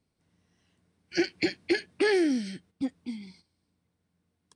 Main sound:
throat clearing